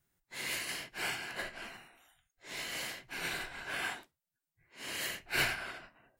Female Heavy Breathing - In Pain
A recording of a woman breathing hard, as if she is in a great deal of pain.